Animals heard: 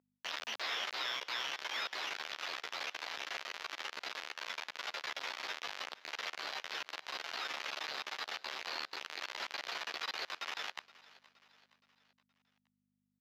Eurasian Skylark